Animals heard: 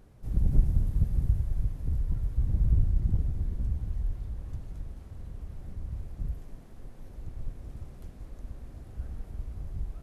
Canada Goose